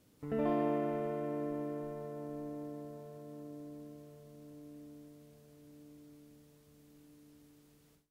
Tape El Guitar 8
Lo-fi tape samples at your disposal.
collab-2, el, guitar, Jordan-Mills, lo-fi, lofi, mojomills, tape, vintage